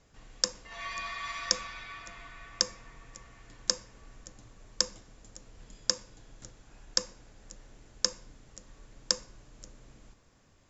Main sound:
valve